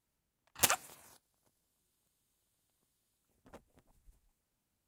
Match Striking and Extinguishing (1)
In this series of recordings I strike many Cook's safety matches, in a small plaster-boarded room. These sounds were recorded with a match pair of Rode M5 small diaphragm condenser microphones, into a Zoom H4N. These are the raw sound recording with not noise reduction, EQ, or compression. These sounds are 100% free for all uses.
burning, fire, flame, match, matchbox, Rode, strike